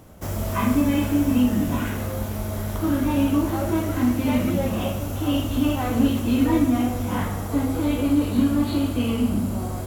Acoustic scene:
subway station